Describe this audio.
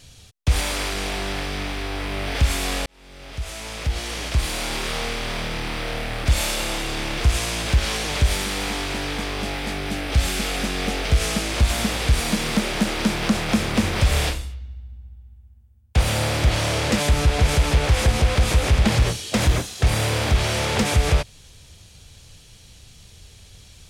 Short Prog Metal inspired track with lots of 0 and harmonics